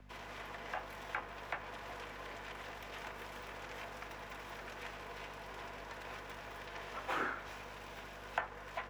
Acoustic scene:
kitchen